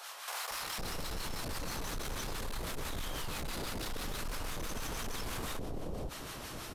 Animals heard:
Mountain Chickadee, Yellow-rumped Warbler